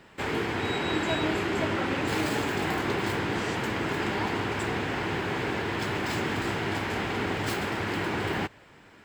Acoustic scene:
subway station